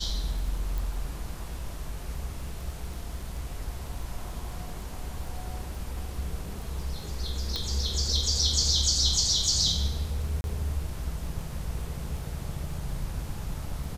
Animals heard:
Ovenbird